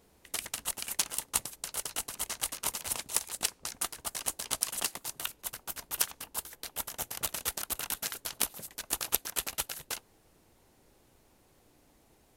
mySound Piramide Pol
Sound from objects that are beloved to the participant pupils at the Piramide school, Ghent. The source of the sounds has to be guessed.
waving-papers, mySound-Pol, BE-Piramide